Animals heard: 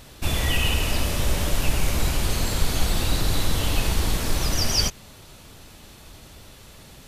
American Robin, Chestnut-sided Warbler, Pine Warbler, Red-eyed Vireo, Wood Thrush